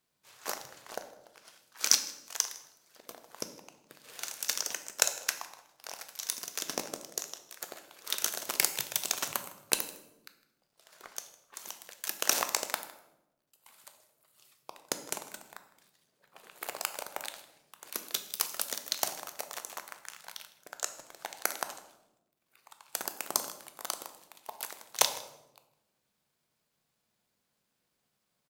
forest stick sticks wood crackle snap step squash squashing break breaking
break, breaking, crackle, forest, snap, squash, squashing, step, stick, sticks, wood